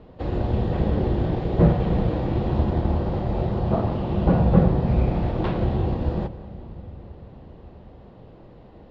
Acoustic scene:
elevator